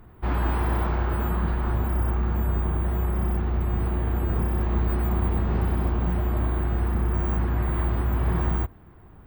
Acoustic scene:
bus